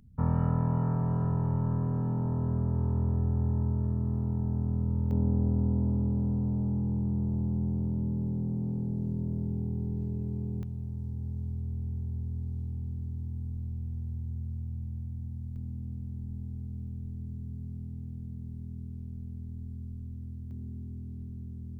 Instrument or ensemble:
grand piano